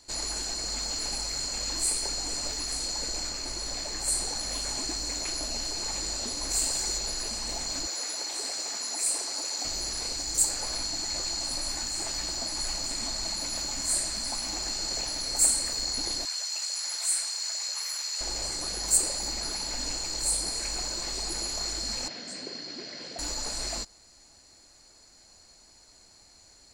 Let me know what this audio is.
Borneo Jungle - Night
Night-time field recording made in Tanjung Puting National Park, Kalimantan, Borneo, Indonesia. Insects, a small stream, and unseen/unknown creatures moving through the vegetation and calling out are heard.